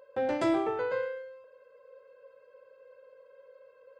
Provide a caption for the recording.
sound to notify winning
piano, scale, music